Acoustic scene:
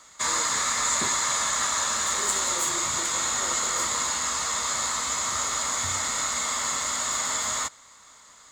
kitchen